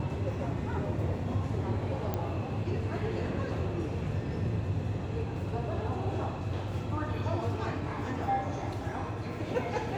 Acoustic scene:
subway station